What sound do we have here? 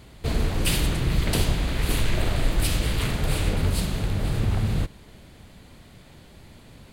08-kiev-church-priest-blessing
Inside an orthodox church in kiev, we can hear hushed voices and a priest blessing people.
blessing, church, field-recording, kiev, orthodox, priest